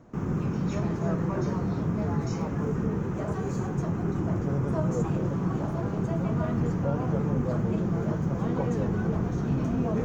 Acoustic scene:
subway